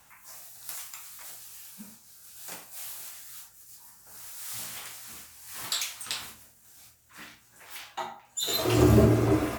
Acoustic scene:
restroom